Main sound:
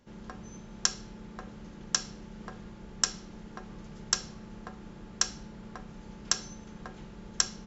valve